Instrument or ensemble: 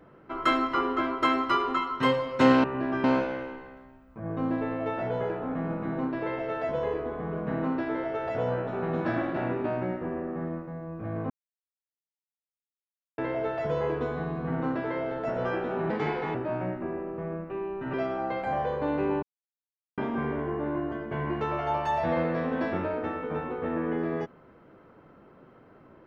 solo piano